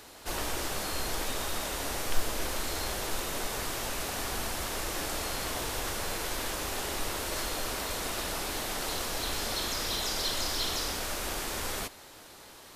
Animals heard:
Black-capped Chickadee, Ovenbird